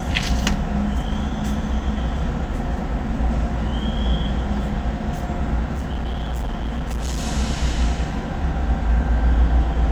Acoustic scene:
residential area